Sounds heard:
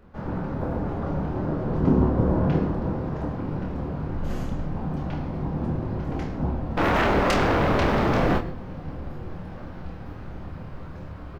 thunder, thunderstorm